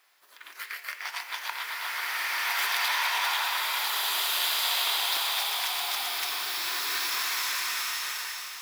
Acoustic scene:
restroom